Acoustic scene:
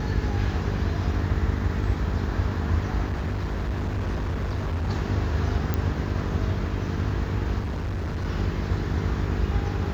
residential area